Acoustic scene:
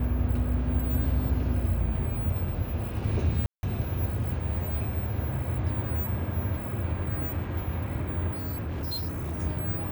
bus